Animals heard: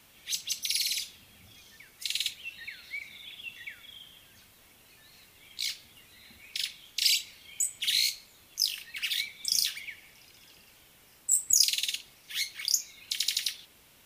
White-browed Robin-Chat, White-browed Sparrow-Weaver